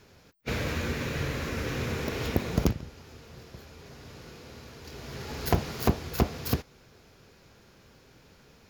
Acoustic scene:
kitchen